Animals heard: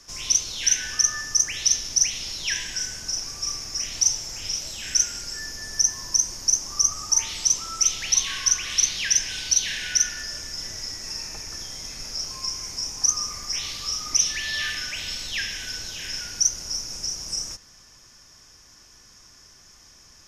Buff-breasted Wren, Gray Antbird, Screaming Piha